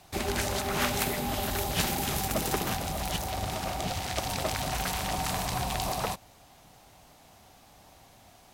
a sound model aims at simulating a conflagration, the inner microsound world of wood objects and vegetation while burning up in the fire and flames. main sound sources were processed microphone recordings, pulse-wave oscillators and filtered noise. i used a dynamic mic to record various objects such as aluminium foil when rubbed against the microphone, paper wrinkles and stone crackles. these went through a bank of modulated filters, distortion, ring modulation, granular processing and some high EQ tunings. different results from the processing were selected and layered on top of each other. envelopes were applied per each layer.
a soundscape layer (in the background) was basically created with bandpass-filtered white noise, freq-modulated sinewaves and chorusing oscillators. these went through a bank of fixed frequency resonators and multiplied with envelopes.
synthesis and processing were done in PD, additional editing/tweaking in Peak and Cubase.
competition, field-recording, fire, noise, processed, sound-design